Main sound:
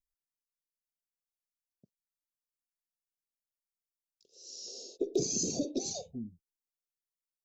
cough